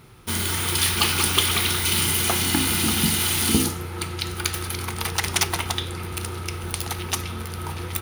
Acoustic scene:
restroom